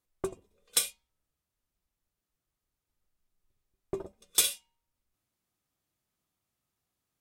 Small metal bucket being set down
Setting a small metal bucket down on a surface and letting go of the handle.